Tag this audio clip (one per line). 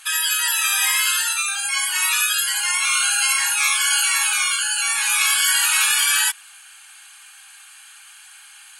corsica-s
crazy
electric-piano
fwist
image-to-sound
loop
loopy
mad
melody
music
repetitive
rhodes
samples